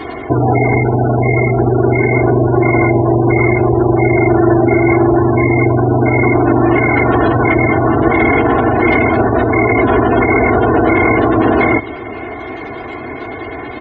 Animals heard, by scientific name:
Oecanthus rileyi